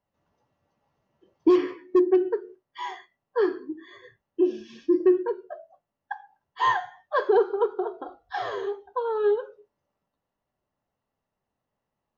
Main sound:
laughter